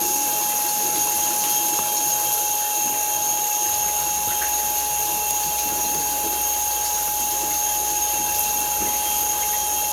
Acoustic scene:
restroom